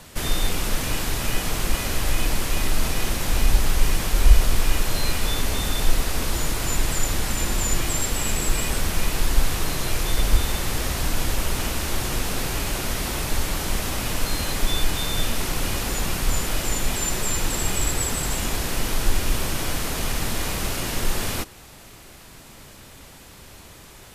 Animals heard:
Golden-crowned Kinglet, Mountain Chickadee, Red-breasted Nuthatch